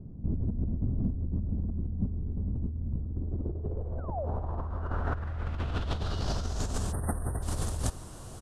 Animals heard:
American Crow, White-breasted Nuthatch